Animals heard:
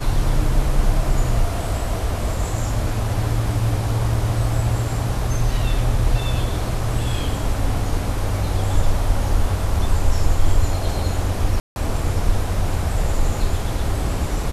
Black-capped Chickadee, Blue Jay, Song Sparrow